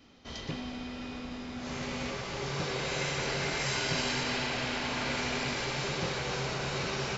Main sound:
slide rail